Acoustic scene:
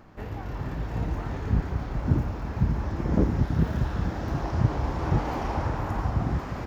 street